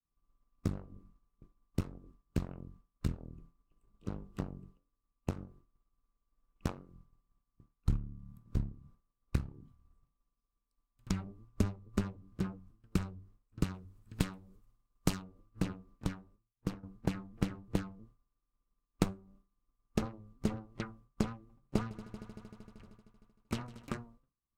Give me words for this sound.
Elastic Pings 002
A weird sound i made with some elastic bands.
elastic, ping